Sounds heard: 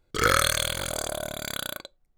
burping and eructation